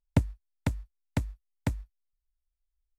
kick 120bpm01-16
120bpm, beat, drum, drum-loop, drums, kick, loop, quantized, rhythm